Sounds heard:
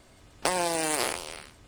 fart